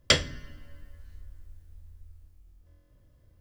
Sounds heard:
piano, keyboard (musical), musical instrument, music